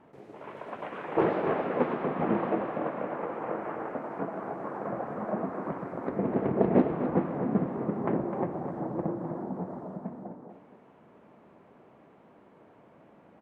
Far distant thunder from a lightning strike, this was edited in audacity